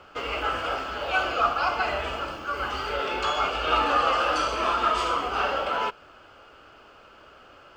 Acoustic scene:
cafe